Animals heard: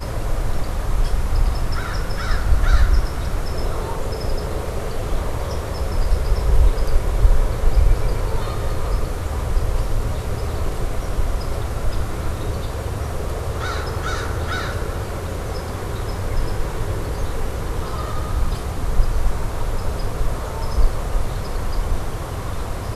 American Crow, Canada Goose